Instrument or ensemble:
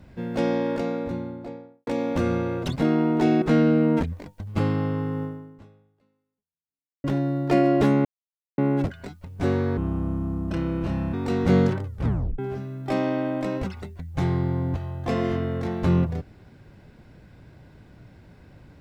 acoustic guitar